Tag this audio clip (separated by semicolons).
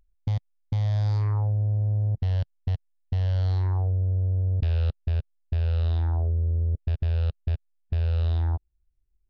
loop; dance; bass; techno; electro; electronic; synth; trance